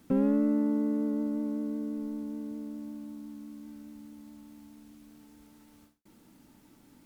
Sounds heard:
guitar, plucked string instrument, musical instrument, music